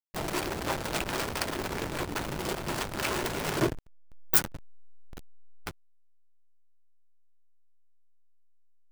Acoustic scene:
restroom